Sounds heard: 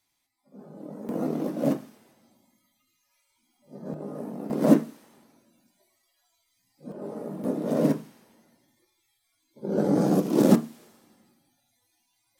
zipper (clothing), domestic sounds and home sounds